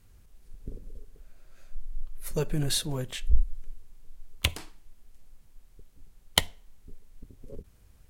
flipping a switch in my room. Recorded with a condenser Mic.